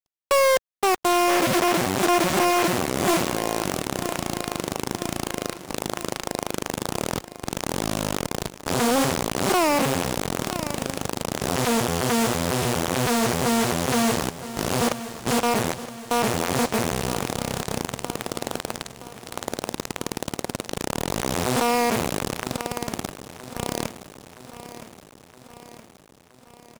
Playing around with an Atari Punk Console that a friend assembled.
Recorded with Zoom H2. Edited with Audacity.
bending, break, broken, chip, core, error, glitch, tune, tunes